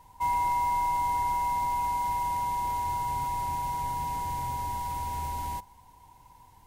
Punch to music triangle.
Recorder: Tascam DR-40.
Internal recorder mics.
Date: 2014-10-26.
musical, punch, triangle